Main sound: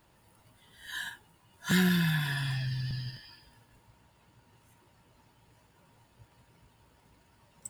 sigh